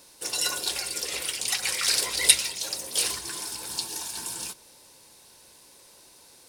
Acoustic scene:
kitchen